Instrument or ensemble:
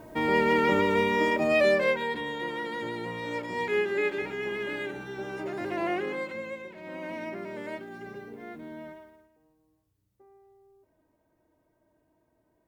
accompanied violin